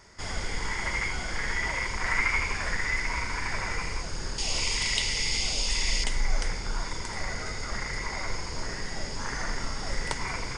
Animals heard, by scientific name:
Boana albopunctata, Physalaemus cuvieri